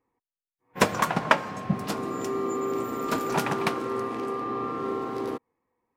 MITSUBISHI IMIEV electric car WHEEL mechanism ext
electric car WHEEL mechanism ext
car, electric, mechanism, WHEEL, ext